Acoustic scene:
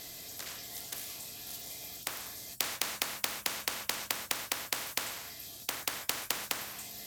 kitchen